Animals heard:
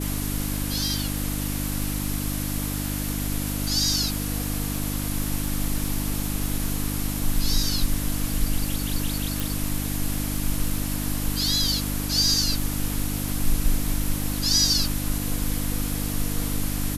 Hawaii Amakihi